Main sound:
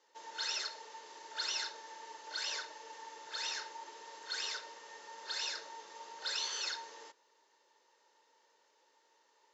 slide rail